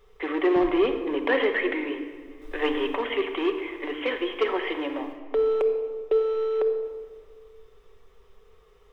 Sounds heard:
telephone, alarm